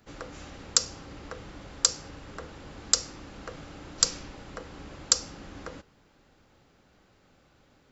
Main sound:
valve